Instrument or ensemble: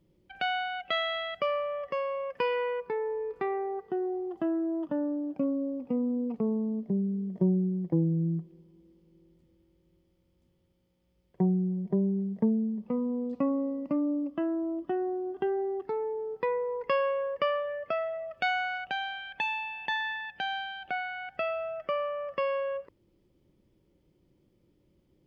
electric guitar